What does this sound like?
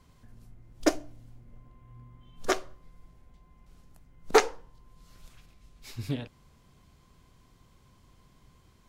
Fake farts made with the armpit.